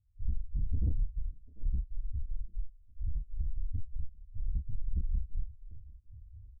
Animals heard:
Ovenbird, Red-eyed Vireo